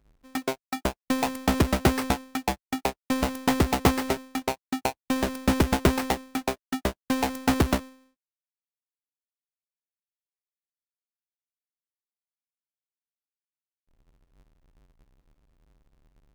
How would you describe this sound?
Bou game
Video game music.
Merci